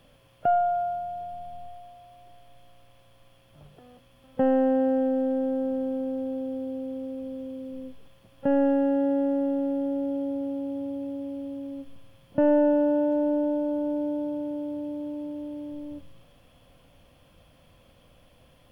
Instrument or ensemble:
electric guitar